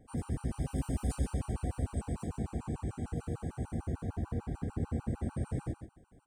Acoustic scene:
bus